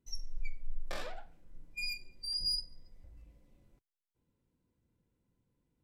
Door Squeak
Squeak of a wooden door with metal hinges.
door, squeak